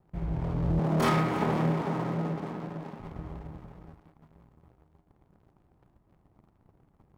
Metal and oxide texture.
texture of metal.